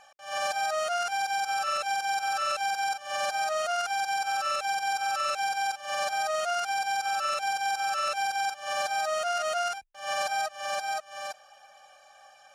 Kind of eerie but reminds me of Egypt.